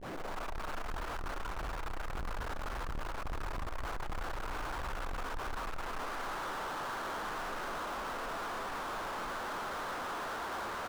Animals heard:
Blackburnian Warbler, Red-breasted Nuthatch